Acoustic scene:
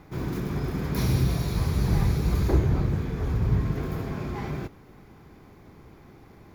subway